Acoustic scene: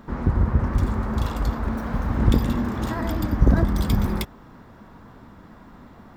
residential area